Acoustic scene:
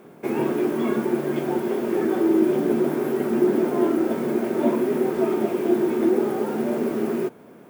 park